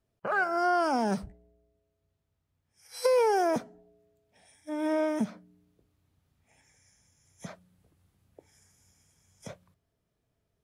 dog crying
animal, dog, whimper, whine, yelp